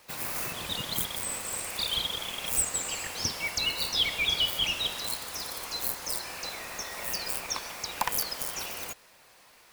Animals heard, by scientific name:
Chorthippus brunneus